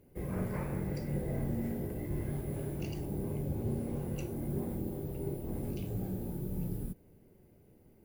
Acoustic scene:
elevator